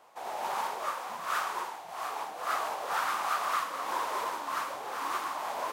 This sample is part of the "Space Drone 3" sample pack. 1minute of pure ambient space drone. Squalls.
ambient, reaktor